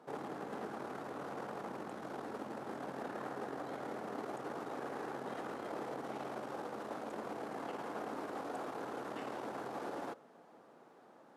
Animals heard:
Common Grackle